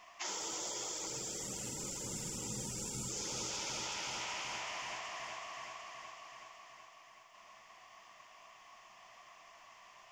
This was the begin with a brush in our dirty old room of our radio-station :D